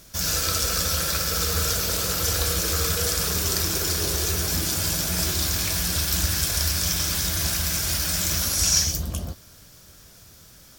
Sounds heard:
running water